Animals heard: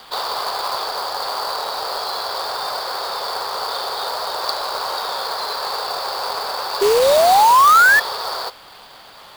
Black-capped Chickadee, Cedar Waxwing